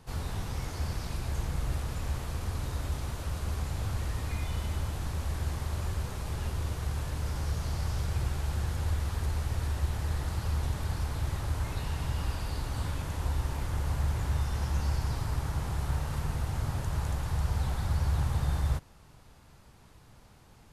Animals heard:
Wood Thrush